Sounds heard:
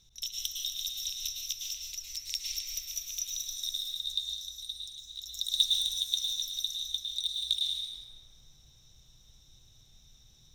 bell